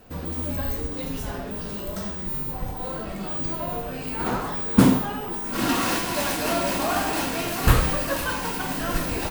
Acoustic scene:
cafe